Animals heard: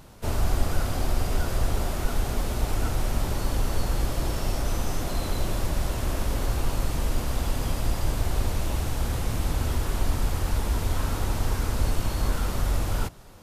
American Crow, Black-throated Green Warbler, Dark-eyed Junco